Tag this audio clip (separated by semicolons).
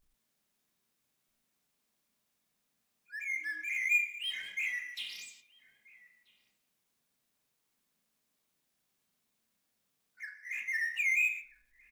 blackbird; dawn; flute; garden; isolated; park; song; whistling